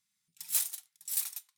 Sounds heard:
cutlery and silverware, domestic sounds and home sounds